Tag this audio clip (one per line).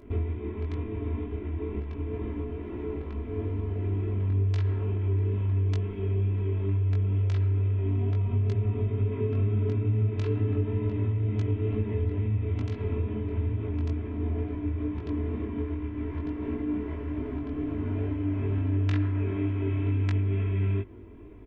creepy
dark
echo
eerie
glitch
singing
spooky
vocal
voice